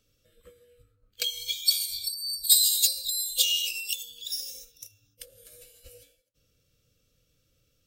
glass scratching against glass at a very strange and high pitch